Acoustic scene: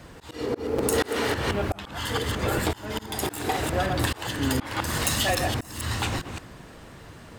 restaurant